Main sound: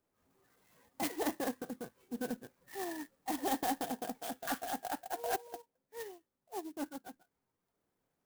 laughter